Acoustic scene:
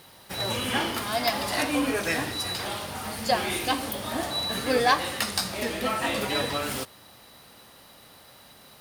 restaurant